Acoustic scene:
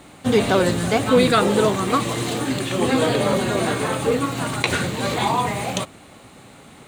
crowded indoor